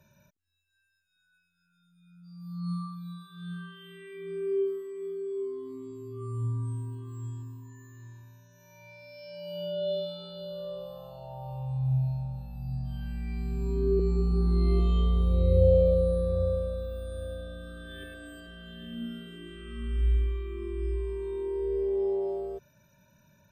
Poseidon Above
A gently evolving, tonal soundscape with many overtones, synthesized in Poseidon, recorded live to disk in Logic.